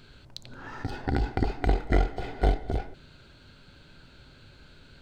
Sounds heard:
laughter, human voice